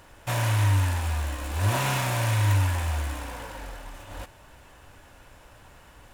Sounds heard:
accelerating and revving and vroom, engine